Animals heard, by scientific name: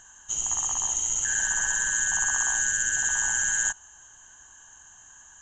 Phyllomedusa sauvagii